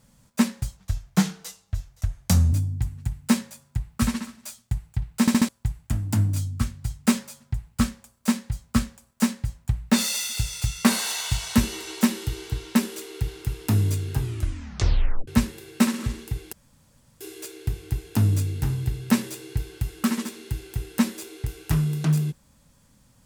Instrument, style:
drum kit, latin